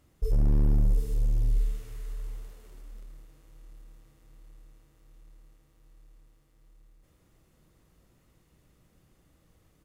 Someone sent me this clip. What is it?
Not that is was that important after all considering the fact that the patch itself has a grainy character in the higher frequencies... No compressing, equalizing whatsoever involved, the panning is pretty wide tho, with left and right sounding rather different, but in stereo it still feels pretty balanced i think.